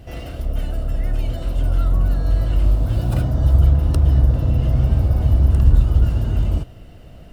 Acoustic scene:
car